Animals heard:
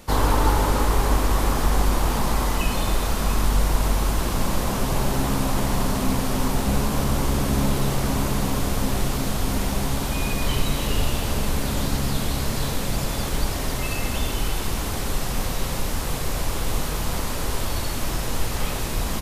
Common Yellowthroat, Hermit Thrush